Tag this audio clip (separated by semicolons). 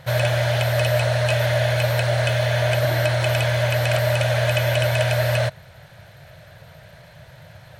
drive; hdd; hitachi